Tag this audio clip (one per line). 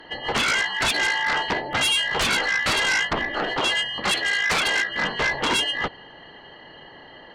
bell
ding
processed
ring
spring